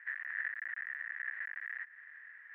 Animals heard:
Black-and-white Warbler